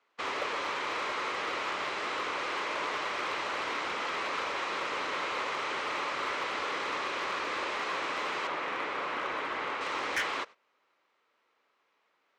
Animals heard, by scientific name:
Boana bischoffi